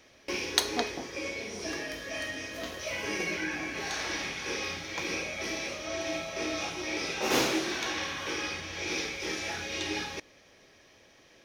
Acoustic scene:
restaurant